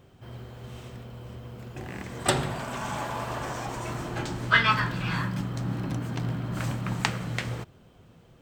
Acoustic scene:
elevator